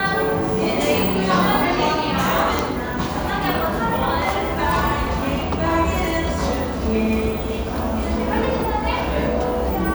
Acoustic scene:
cafe